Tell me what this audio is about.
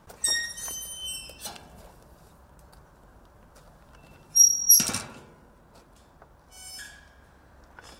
Iron door is opened and closed
An iron door of a cemetery in Tyrol is opened and closed wile a woman walked in.